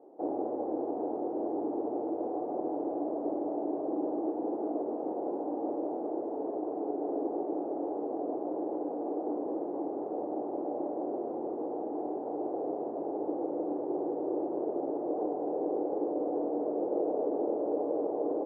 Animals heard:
White-throated Sparrow